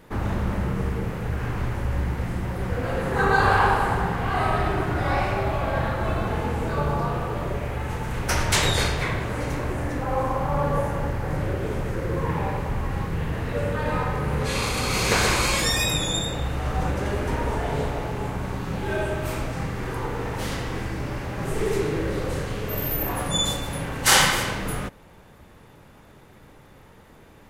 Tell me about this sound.
hall ambience
Ambience of a echoey open space shared between a few small stores
ambience, ambient, building, conversation, crowd, echo, mall, people, room, store, talking, tone